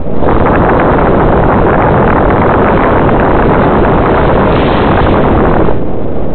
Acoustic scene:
subway